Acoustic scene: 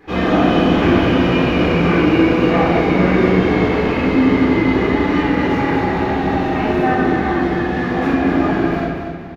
subway